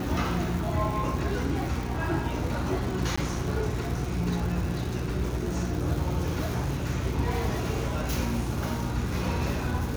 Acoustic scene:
restaurant